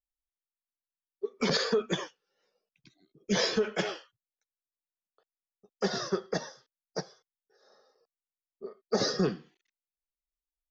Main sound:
cough